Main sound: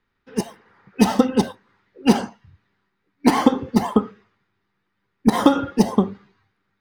cough